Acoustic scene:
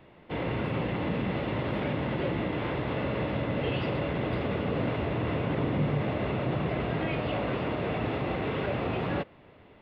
subway